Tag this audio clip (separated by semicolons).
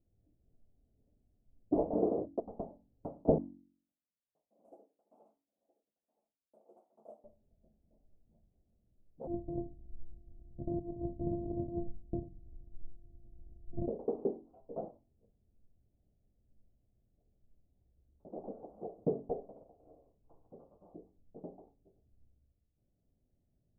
crush; crunch; rustle; plastic; movement; bottle; mic; Foley; sound-design; microphone; field-recording